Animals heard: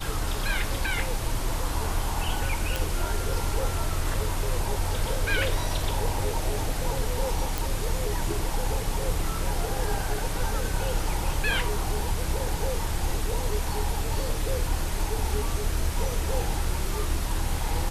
Gray-backed Camaroptera, Red-eyed Dove